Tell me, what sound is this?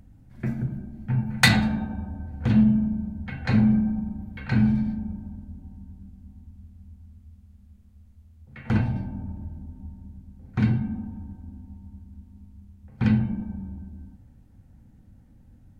Metallic bass perc
Using a bench vise in a smithy getting bass heavy ambient sounds.
ambient, R, smithy, Roland, ntg3, bass, R26, industrial, vise, de